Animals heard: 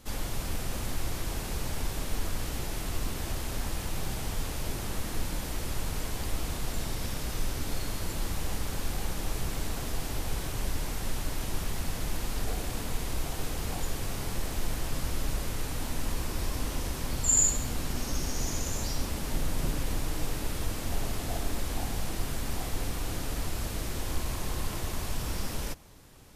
Black-throated Green Warbler, Brown Creeper, Northern Parula